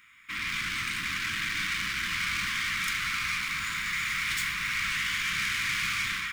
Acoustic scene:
car